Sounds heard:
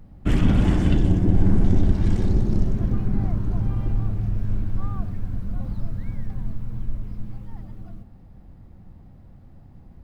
accelerating and revving and vroom, engine